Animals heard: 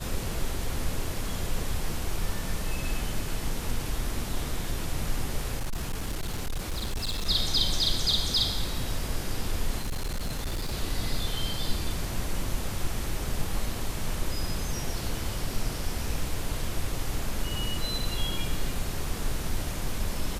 Common Yellowthroat, Hermit Thrush, Ovenbird, Winter Wren